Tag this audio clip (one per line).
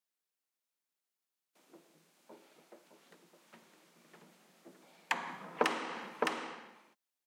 bedroom
close
house
knock
wood